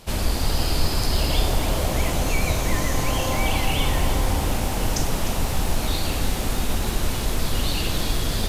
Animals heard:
Black-and-white Warbler, Eastern Wood pewee, Ovenbird, Pine Warbler, Red-eyed Vireo, Rose-breasted Grosbeak